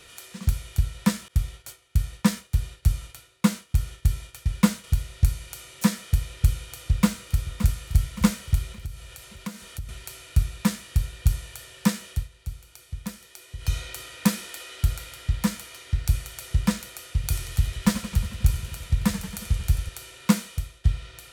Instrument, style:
drum kit, rock